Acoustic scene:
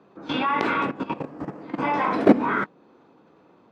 elevator